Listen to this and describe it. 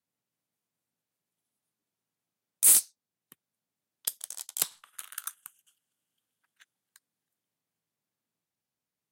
Opening a soda can
soda-tab, opening-soda-can, pop-a-top